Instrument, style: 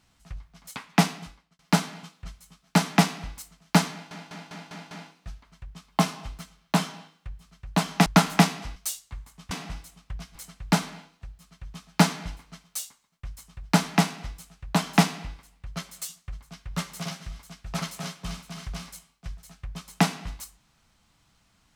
drum kit, latin